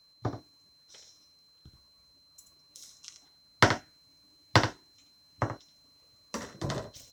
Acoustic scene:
kitchen